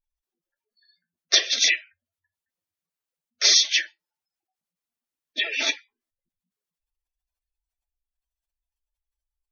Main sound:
sneeze